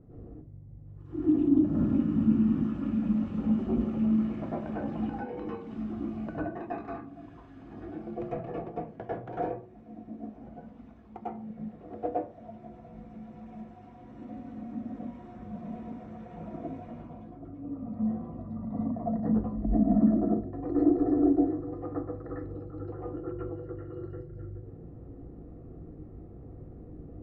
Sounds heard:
cutlery dishes, running water